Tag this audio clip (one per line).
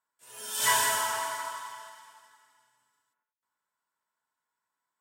airy
breath
buff
fairy
fantasy
game
light
magic
magical
short
spell
spring
springing
stereo